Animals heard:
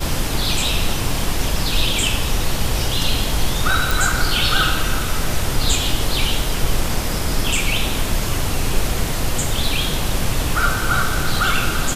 American Crow, Eastern Wood pewee, Red-eyed Vireo, Unknown Mammal